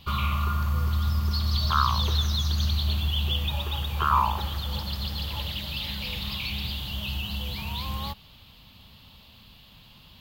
Kuikka / Black-Throated Loon / Arctic Diver
Kuikan huutoja kaukana, korahduksia. Taustalla pikkulintuja, hakkaamista ja kaukaista kuminaa.
Paikka / Place: Suomi / Finland / Puruvesi
Aika / Date: 05.06.1993